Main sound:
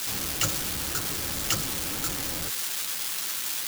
valve